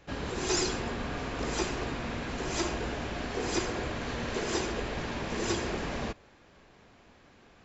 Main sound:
slide rail